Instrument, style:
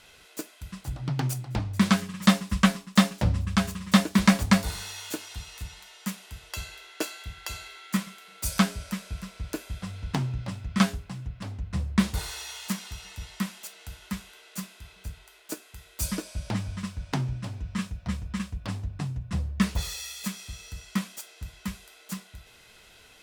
drum kit, latin